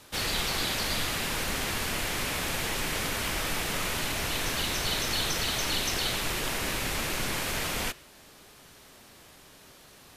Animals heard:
Ovenbird